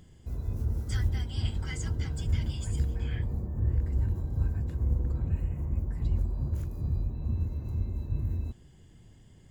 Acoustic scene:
car